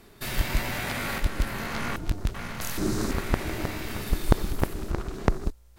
2-bar dark ambient pad that rises and falls in pitch combined with a
rhythmic click/glitch in the 2nd half of the bar; made with Ableton
Live and Adobe Audition